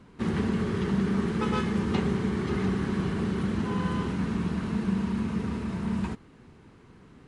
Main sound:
truck